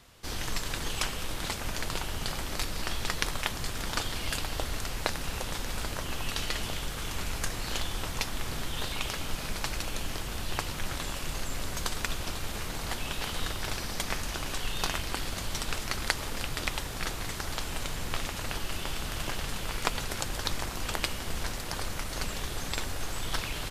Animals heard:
Black-throated Blue Warbler, Blackburnian Warbler, Ovenbird, Red-eyed Vireo